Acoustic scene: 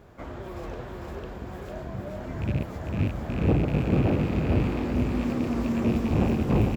street